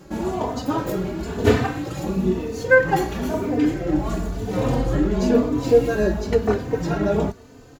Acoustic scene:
restaurant